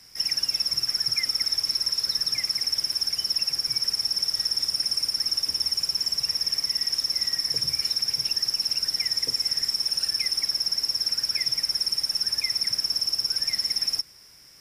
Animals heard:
D'Arnaud's Barbet